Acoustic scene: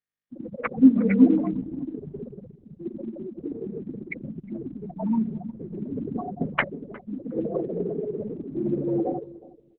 subway station